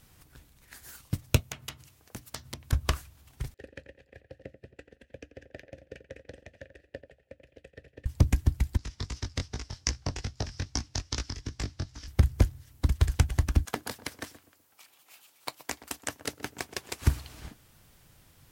20090405.chest.impacts
beating my chest with hands (gorilla-way), close mono recording. Sennheiser MKH60 + Shure FP24 into Edirol R09 recorder
body, chest, chestbeating, closeness, display, drum, gorilla, impact, male, rumble